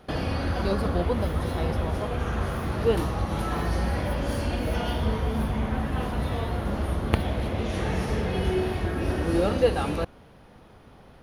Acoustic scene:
crowded indoor